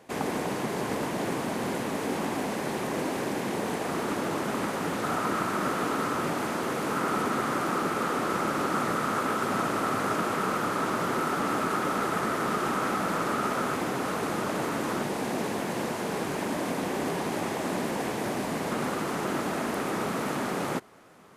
the sound of rushing rapids in a medium-size river
ambience, ambient, birds, field-recording, nature, rapids, river, stream, water